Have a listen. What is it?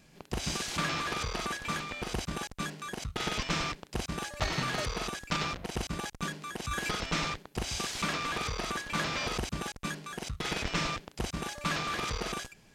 Circuit bent drum sounds 2
Circuit bent Casio MT-260 with added patchbay producing unusual drum patterns and glitches.